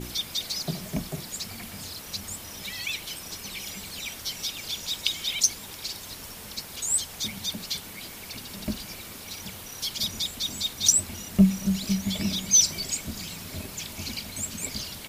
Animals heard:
Red-cheeked Cordonbleu, Scarlet-chested Sunbird, White-fronted Bee-eater